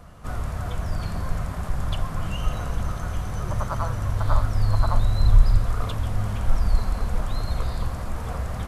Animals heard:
Common Grackle, Eastern Phoebe, unidentified bird